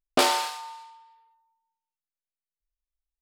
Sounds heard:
snare drum, drum, percussion, musical instrument, music